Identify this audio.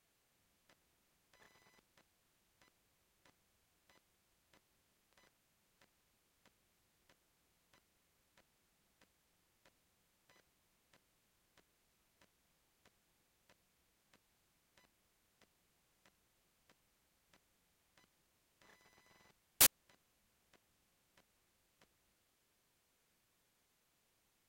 ems Smartphone
Electromagnetic waves of a smartphone recorded with a pickup.
smartphone, technology, electromagnetic-waves